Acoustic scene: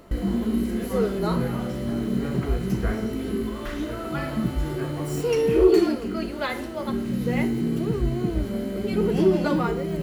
restaurant